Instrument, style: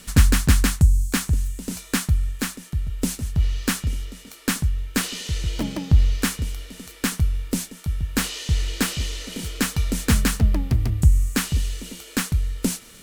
drum kit, afrobeat